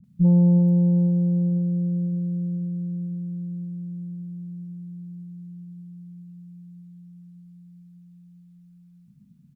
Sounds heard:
piano, keyboard (musical), musical instrument, music